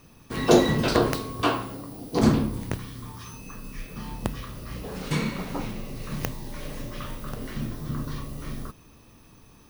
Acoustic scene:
elevator